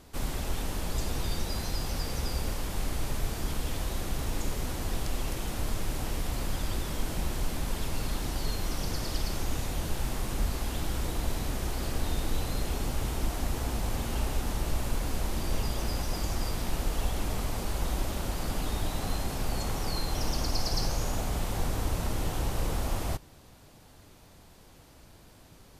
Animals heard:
Black-throated Blue Warbler, Eastern Wood pewee, Yellow-rumped Warbler